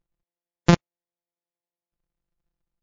GUI Sound Effects